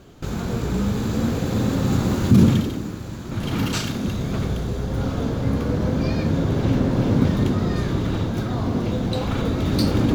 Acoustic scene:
bus